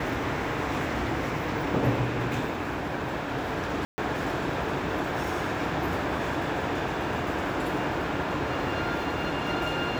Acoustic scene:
subway station